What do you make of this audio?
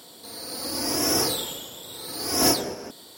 hmmmm, pulse wave setting..... and envelope's. w00t.
space, flyby, whoosh, synth, micron, sfx